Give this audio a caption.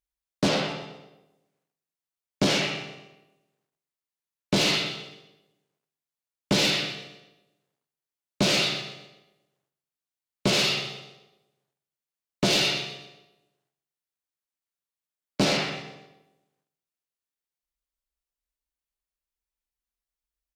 Snare hits 1
Several synthesized snare hits.
natural, snare